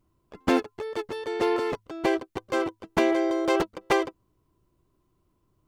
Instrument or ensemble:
acoustic guitar